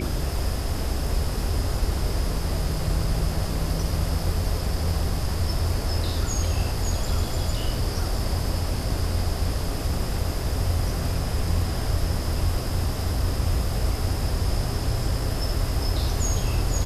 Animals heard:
Song Sparrow